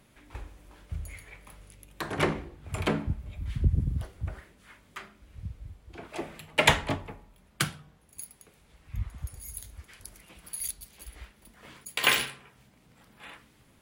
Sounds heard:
door open close, footsteps, keychain, light switch